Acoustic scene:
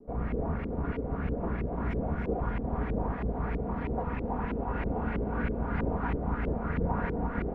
subway